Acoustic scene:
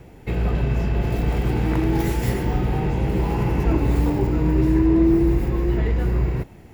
subway